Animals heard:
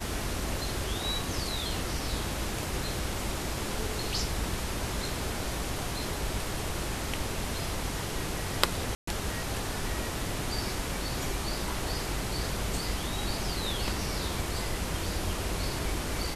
Rufous-collared Sparrow